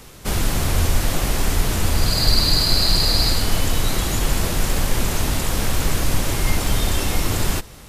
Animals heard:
Hermit Thrush, Pine Warbler